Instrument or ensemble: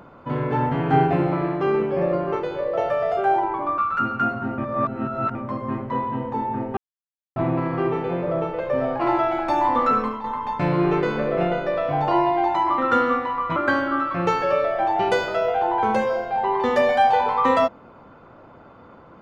solo piano